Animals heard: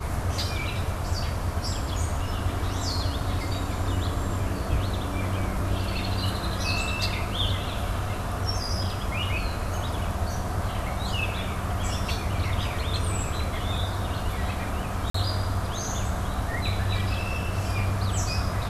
Gray Catbird, Red-eyed Vireo, Red-winged Blackbird